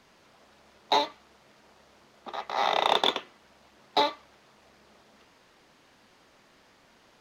A squeeky old, thrift-store office chair. Comfy, but loud. Recorded on a Sony IC voice recorder and filtered for hissing. Two louder, groaning squeeks or squeels.
chair, effect, groan, groaning, lofi, squeek, squeeky, squeel